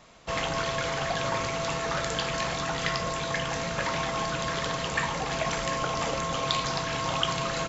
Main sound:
pump